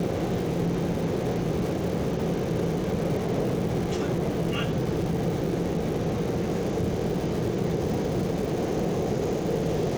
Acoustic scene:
subway